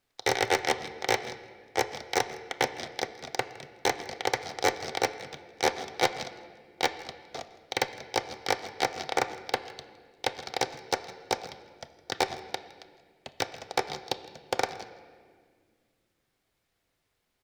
I listened to a mouse last year. midnight and the mouse had decided to force a hinder of some kind, probably wood. I have tried to illustrate this annoying sound that went on despite I threw a couple of books to the wall.
animals, annoying, gnaw, mice, nightly, sounds